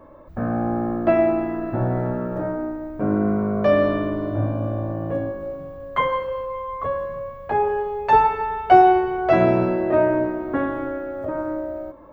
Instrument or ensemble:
solo piano